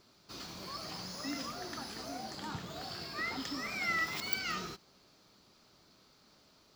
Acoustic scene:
park